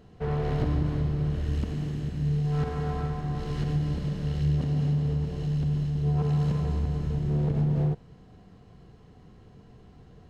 Somethings Coming - Atmosphere - by Dom Almond
Dark Tense Music Atmposphere
dark, game, movie, music, pads, tense